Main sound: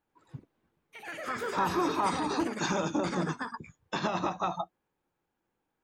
laughter